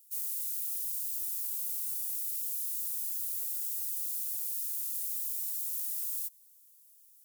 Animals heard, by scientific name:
Barbitistes ocskayi